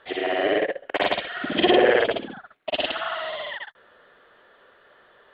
andrea bonin02
changer le tempo (46%), égalisation, phaser (4), wahwa, tempo
typologie: itération variée
morphologie: son complexe, groupe nodal, variation scalaire
grain de frottement, rugueux
allure vivante